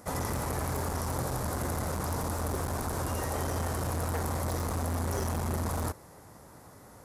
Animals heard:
Eastern Kingbird